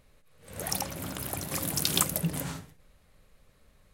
paisaje sonoro fuente de agua
Sónido de la fuente de agua, en la facultad Arquitectura, Arte, Ingeniería y Diseño (Edificio C) UEM, Villaviciosa de Odón.